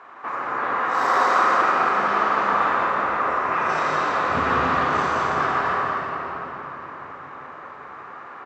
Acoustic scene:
residential area